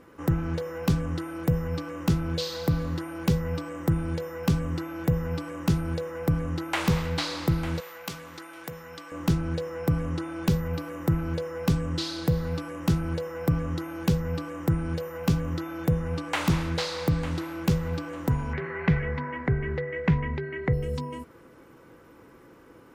Epic intro guitar -
originalelectronic, music